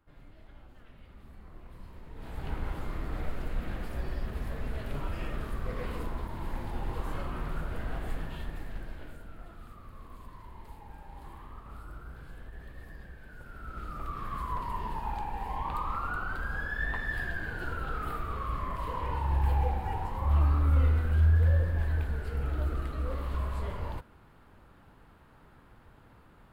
LA Hollywood 3 03.12.2006 snip2
Recorded in Los Angeles on Hollywood Boulevard Dez. 2006